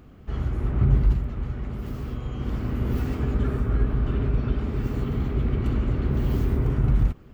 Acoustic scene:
car